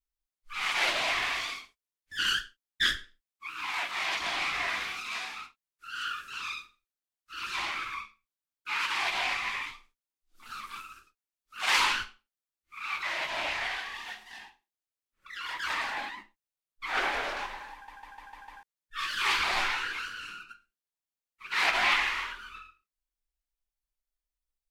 Screeching Tyres
A sequence of 16 tyre squeals that might be a useful accompaniment in a car chase scene. Each of the squeals is separated by some silence so should be easy to edit. All of the squeals go from right to left; just flip the channels if you need the opposite. If you need mono, mix the two channels together, there shouldn't be any phase cancellation issues.
These have actually been created by dragging a rubber hot water bottle over a tiled floor - this is an old Foley trick.
Recorded using a pair of Sennheiser MKH 8040s in XY configuration.
car-chase, screeching-tires, screeching-tyres, squealing, squealing-tyres, tires